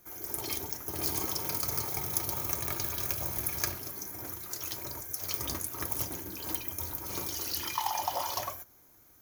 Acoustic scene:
kitchen